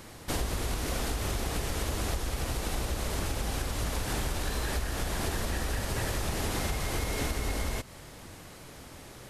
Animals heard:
Pileated Woodpecker